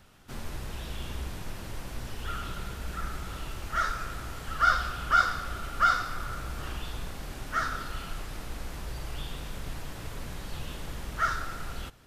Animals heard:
American Crow, Red-eyed Vireo